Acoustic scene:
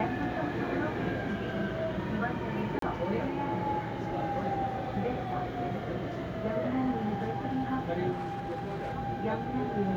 subway